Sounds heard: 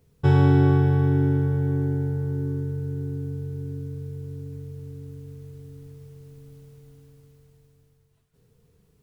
acoustic guitar, strum, guitar, plucked string instrument, musical instrument, music